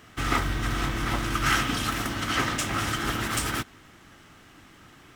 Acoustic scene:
kitchen